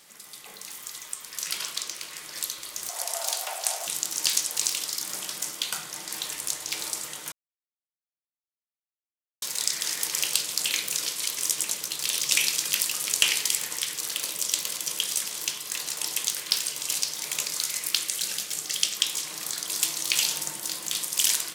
In the shower recorded on DAT (Tascam DAP-1) with a Sennheiser ME66 by G de Courtivron.
bathroom, field, recording, shower